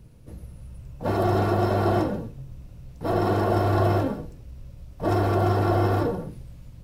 Servo 3 Panera
Sonido de movimiento robotico, sacado de una maquina de hacer pan.
Grabado con Roland R-05. (24-48)
motion, mechanic, Servo, Robot, robot-movement, movement